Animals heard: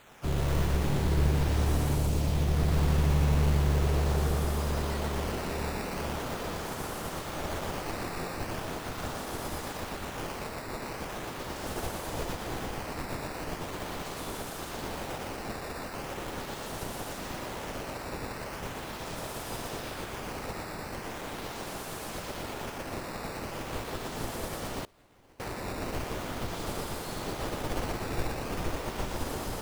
Black-throated Green Warbler, Ovenbird